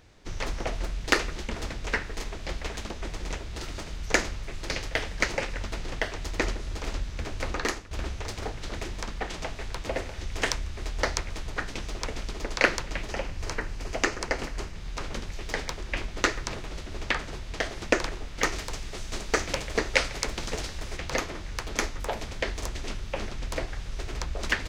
Rain in Bangkok - Windows Closed
raining, raindrops, weather